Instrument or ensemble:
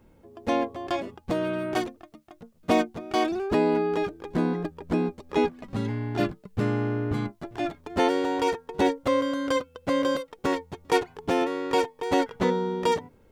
acoustic guitar